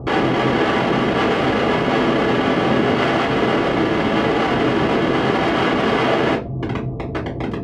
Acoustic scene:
car